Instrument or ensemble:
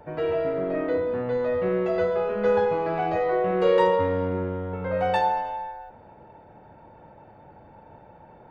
solo piano